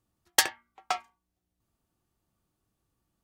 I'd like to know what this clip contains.
empty soda can drop 4
Empty soda can dropped on a hard surface.
Foley sound effect.
AKG condenser microphone M-Audio Delta AP
can, effect, foley, soundeffect